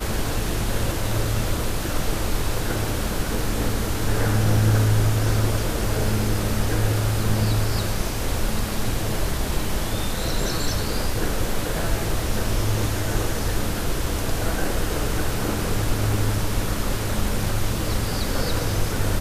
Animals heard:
Black-throated Blue Warbler, Blackburnian Warbler